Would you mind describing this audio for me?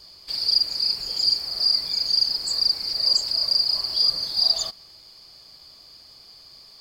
Pinzon Vulgar :: Common chaffinch
En primer plano canta un pinzón vulgar, hay un fondo de grillos, se oye el graznido de una corneja.
Grabado el 01/06/14
In the foreground singing a common chaffinch, there is a background of crickets, the caw of a carrion crow is heard.
Recorded on 01/06/14
birds, chaffinch, crickets, crow, grillos, La-Adrada, naturaleza, nature, pajaros, pinzon-vulgar, Spain